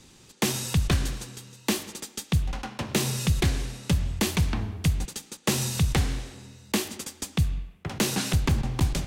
Drum Beat 2 - 95bpm
Groove assembled from various sources and processed using Ableton.